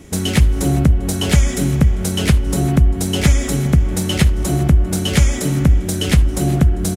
Trought the beat - Techno house track loop 125bpm
125bpm, beat, club, dance, effect, electro, electronic, fx, house, kick, loop, music, original, pan, panning, rave, snare, sound, synth, techno, trance, voice